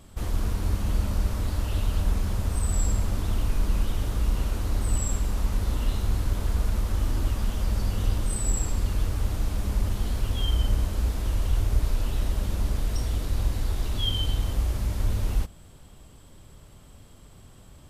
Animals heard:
Hermit Thrush, Red-eyed Vireo